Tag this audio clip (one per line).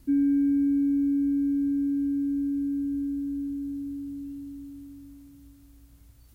bali
percussion
gamelan